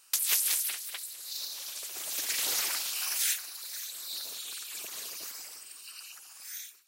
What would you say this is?
Alien's tail
An alien with a long, dangerous tail is running from an enemy. Sample generated via computer synthesis.